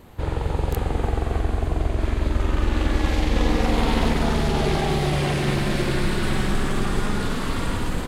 Helicopter overhead. Venice Beach, LA. 2019
Helicopter passing overhead/ LA, Venice beach. January 2019
beach, binaural, helicopter